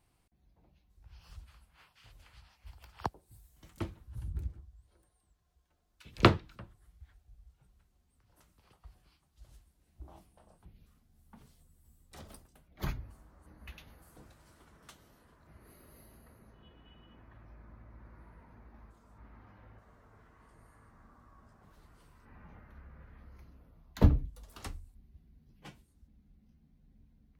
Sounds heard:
footsteps, wardrobe drawer open close, window open close